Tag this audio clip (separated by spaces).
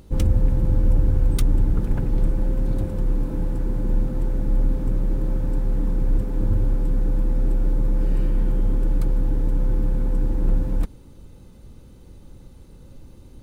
automotive car field-recording